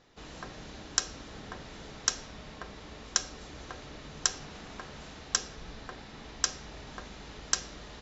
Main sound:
valve